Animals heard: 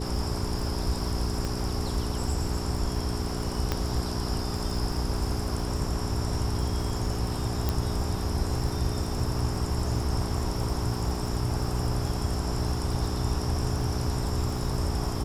Black-capped Chickadee